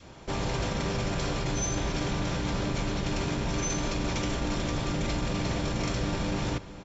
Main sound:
pump